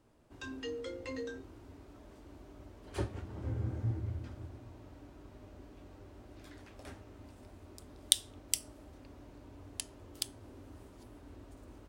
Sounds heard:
phone ringing, wardrobe drawer open close